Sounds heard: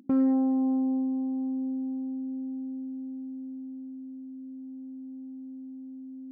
bass guitar, guitar, plucked string instrument, musical instrument, music